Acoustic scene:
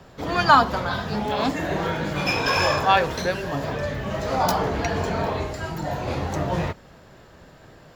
restaurant